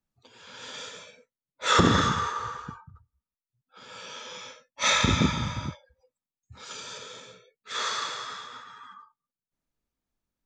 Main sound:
sigh